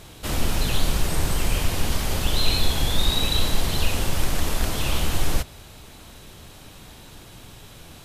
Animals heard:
Black-capped Chickadee, Eastern Wood pewee, Red-eyed Vireo